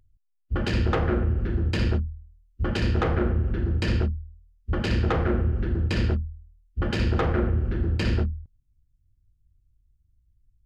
Woody industrial bass loop (115bpm)
Loop made by putting a resonator and lots of other processing on the chopped up sound of dropping a pencil in a grand piano